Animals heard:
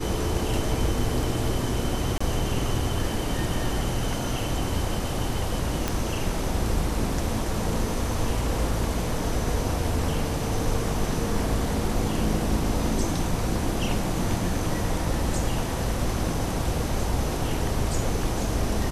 Boat-billed Flycatcher, Rufous-capped Warbler